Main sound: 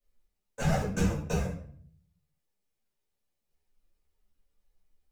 cough